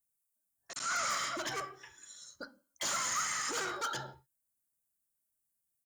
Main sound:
cough